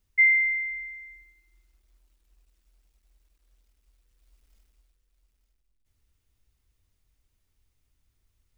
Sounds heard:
piano, keyboard (musical), musical instrument, music